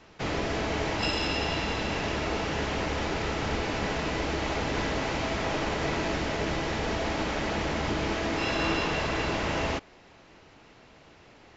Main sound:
fan